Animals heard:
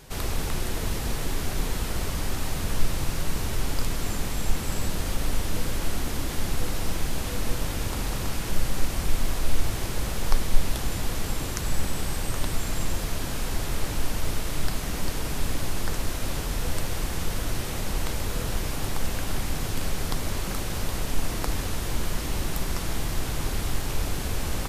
Golden-crowned Kinglet